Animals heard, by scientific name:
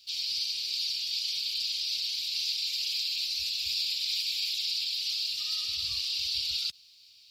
Henicopsaltria eydouxii